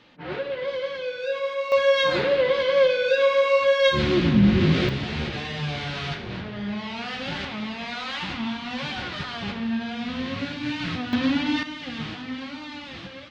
An electric guitar imitating the sound of a Harley motorcycle going off into the distance.
Bar, Distorted, Electric, Guitar, Metal, Music, Riff, Whammy